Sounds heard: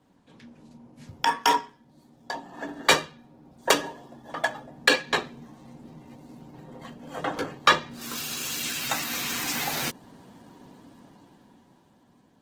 cutlery dishes, running water